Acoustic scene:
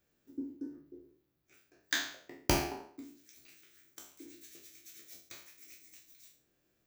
restroom